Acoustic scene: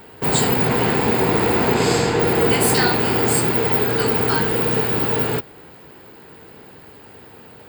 subway